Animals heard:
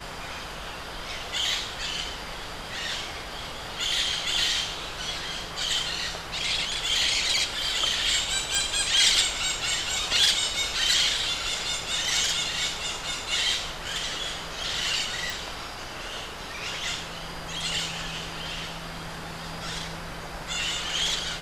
Crimson-fronted Parakeet